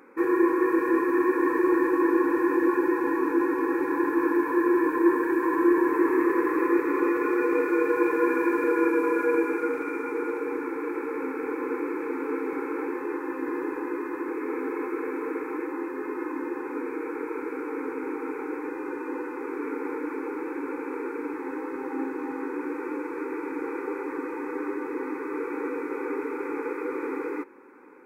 IMG 4336 1kl
the sample is created out of an image from a place in vienna
image, synthesized